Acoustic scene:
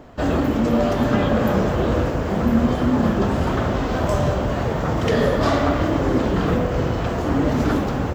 crowded indoor